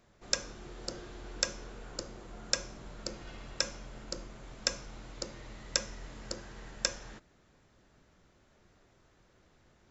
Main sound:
valve